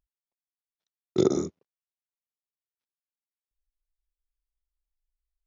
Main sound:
sniff